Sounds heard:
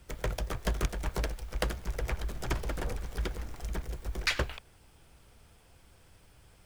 computer keyboard, typing, domestic sounds and home sounds